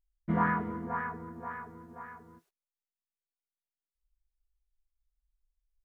Guitar Sting 4
A short sting made in Logic Pro X.
I'd love to see it!
cartoon, short, transition, wah